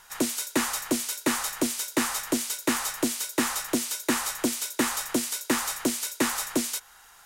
Rhythm 4b 170BPM
Without kick drum. Hardcore 4 x 4 rhythm for use in most bouncy hardcore dance music styles such as UK Hardcore and Happy Hardcore
rave, 170bpm, hardcore, rhythm